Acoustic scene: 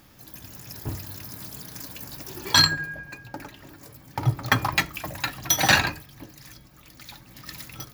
kitchen